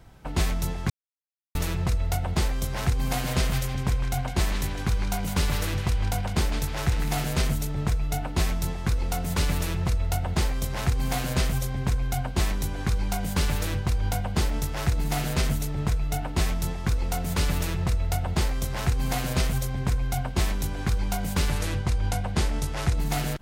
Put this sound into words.
Happy Music
Beat, Dance, Drums, Free, Funk, funky, Loop, Music, Sound